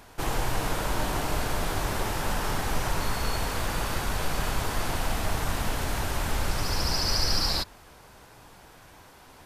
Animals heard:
Black-throated Green Warbler, Dark-eyed Junco, Pine Warbler